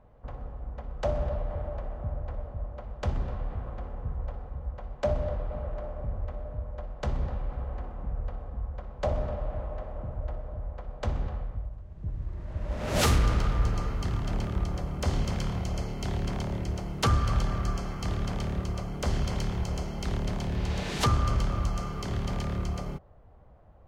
Short hard-hitting trailerish track.
Can probably be used for a product video, movie or similar.